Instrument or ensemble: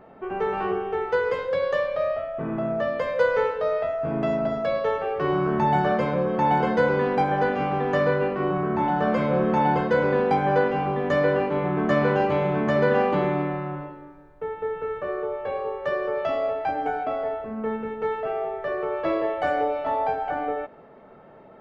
solo piano